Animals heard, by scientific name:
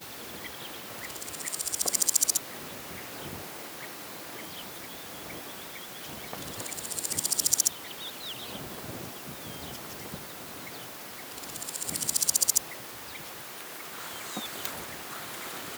Chorthippus apicalis